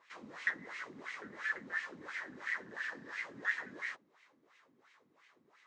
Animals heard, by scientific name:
Boana bischoffi